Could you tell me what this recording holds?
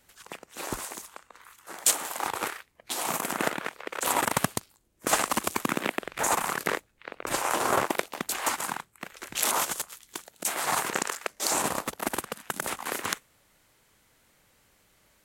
Walking in the snow.
walking, Panska, footsteps, snow